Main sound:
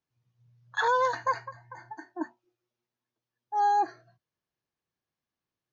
laughter